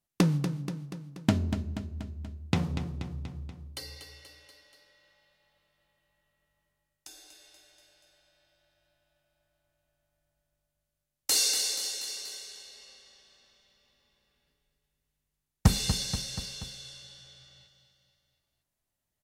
acoustic drumkit single hits